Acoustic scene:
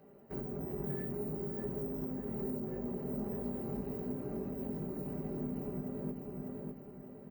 bus